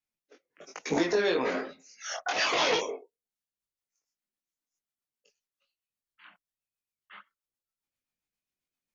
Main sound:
cough